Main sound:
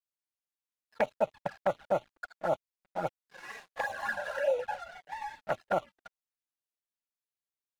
laughter